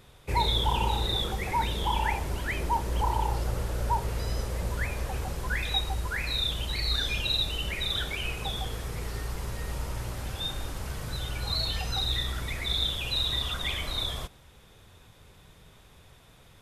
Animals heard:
Slate-colored Boubou, Sulphur-breasted Bushshrike, White-browed Robin-Chat